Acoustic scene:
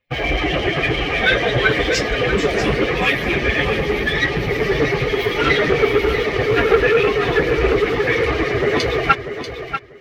subway